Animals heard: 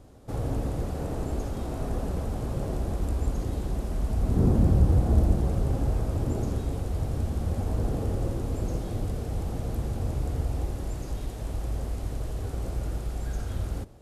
American Crow, Black-capped Chickadee, unidentified bird